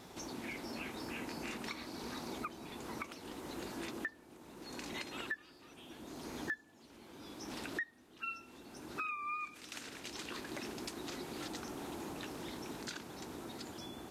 ag22jan2011t11
Recorded January 22nd, 2011, just after sunset.